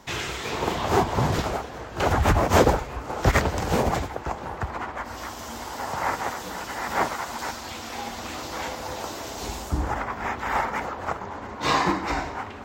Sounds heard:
running water, toilet flushing